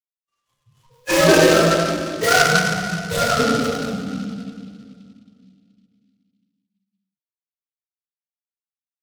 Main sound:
cough